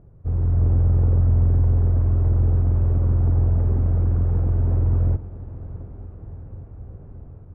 Recording of Old Metal Table Fan. Mic: Rode NTG2 Recorder: Zoom H5
fan, idle, indoor, metal, table-fan